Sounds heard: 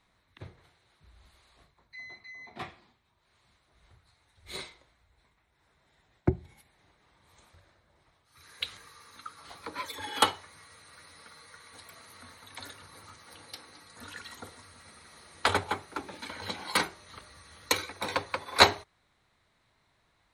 cutlery dishes, running water